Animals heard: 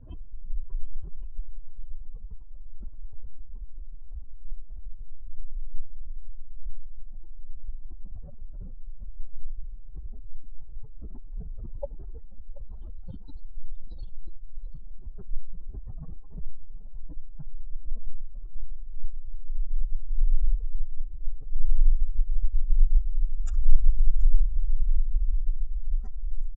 Ovenbird, Red-breasted Nuthatch